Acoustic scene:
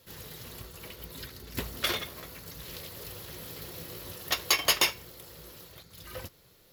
kitchen